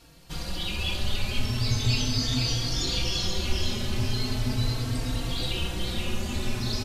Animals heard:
Chestnut-sided Warbler, Indigo Bunting, Mourning Warbler, Pine Warbler, Red-eyed Vireo